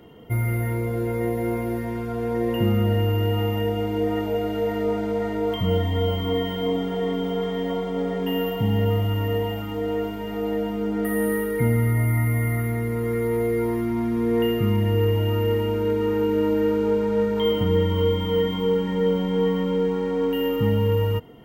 Little boc melody - soft synths in ableton , spliced and reverb.